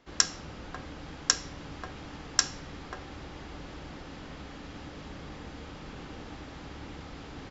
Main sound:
valve